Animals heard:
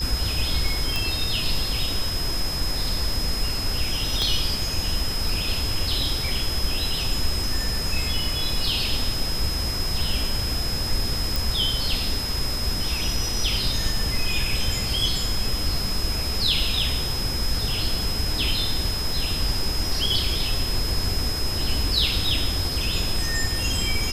Black-throated Green Warbler, Blackburnian Warbler, Blue-headed Vireo, Hermit Thrush, Red-eyed Vireo